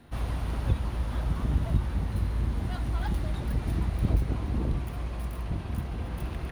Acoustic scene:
street